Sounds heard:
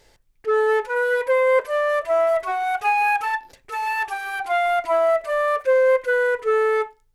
wind instrument and woodwind instrument, musical instrument, music